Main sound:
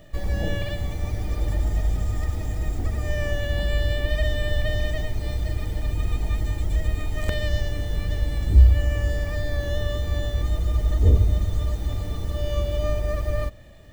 mosquito